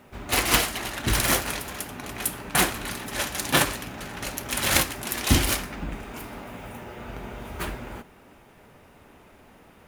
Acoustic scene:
kitchen